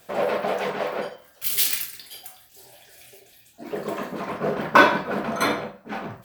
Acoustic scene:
restroom